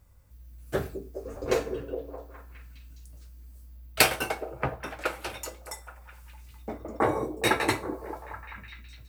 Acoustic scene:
kitchen